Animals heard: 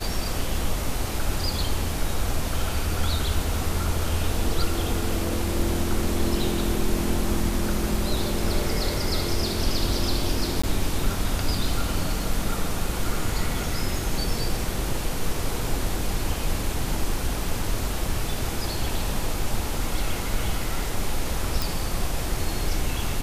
Brown Creeper, Ovenbird, Red-eyed Vireo